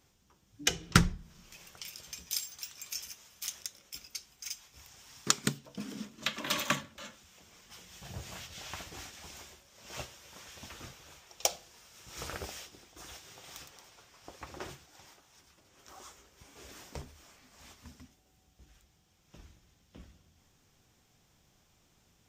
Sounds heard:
door open close, footsteps, keychain, light switch